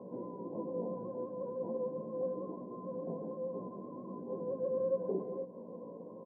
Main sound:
mosquito